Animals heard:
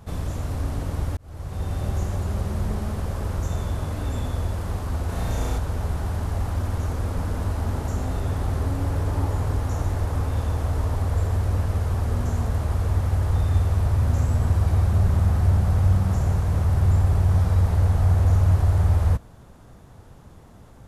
Blue Jay, Northern Cardinal